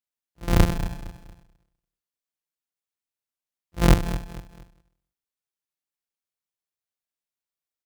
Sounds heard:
thump and thud